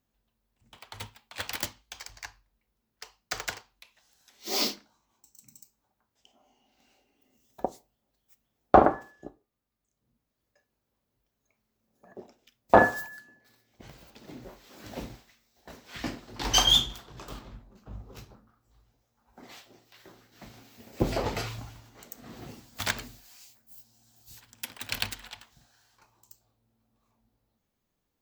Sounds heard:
cutlery dishes, keyboard typing, window open close